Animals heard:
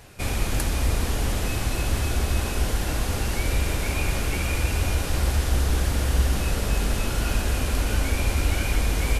Tufted Titmouse